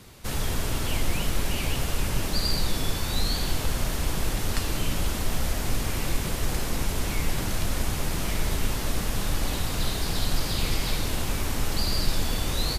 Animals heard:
Eastern Wood pewee, Ovenbird, Scarlet Tanager